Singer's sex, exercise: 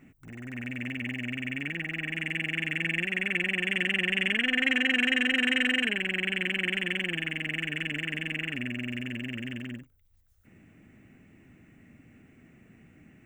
male, arpeggios